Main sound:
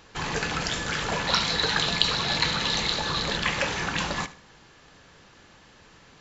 pump